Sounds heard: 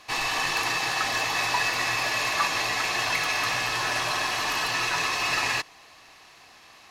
toilet flush, domestic sounds and home sounds